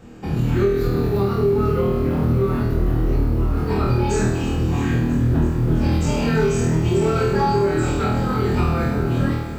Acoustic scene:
subway